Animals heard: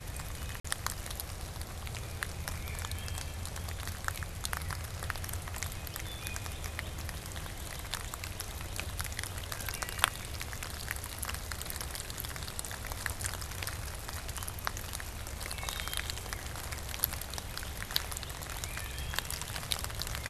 Northern Cardinal, Wood Thrush